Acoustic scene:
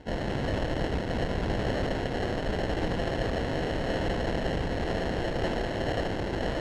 subway